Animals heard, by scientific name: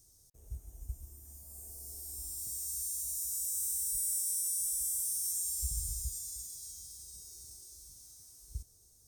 Neotibicen canicularis